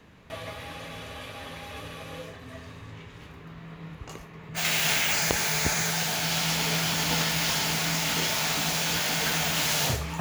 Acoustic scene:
restroom